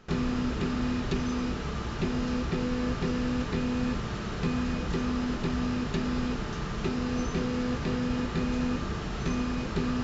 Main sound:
slide rail